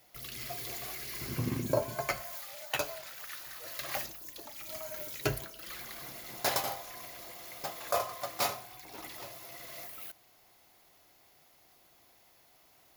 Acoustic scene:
kitchen